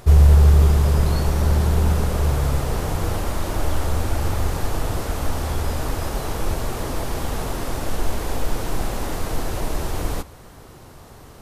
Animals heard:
Black-throated Green Warbler